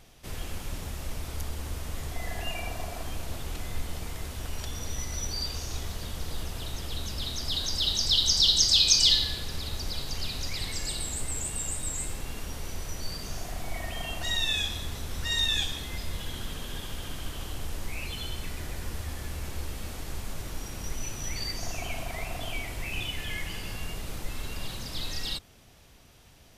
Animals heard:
Black-and-white Warbler, Black-throated Green Warbler, Blue Jay, Hairy Woodpecker, Ovenbird, Red-breasted Nuthatch, Rose-breasted Grosbeak, Wood Thrush